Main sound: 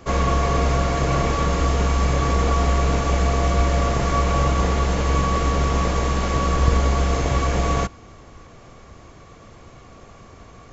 fan